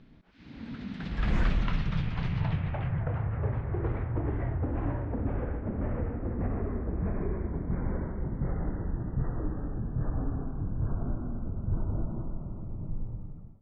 An attempt to make a going into slow motion type sound.
motion, power-down, power-down-slow, request, slower, wind-down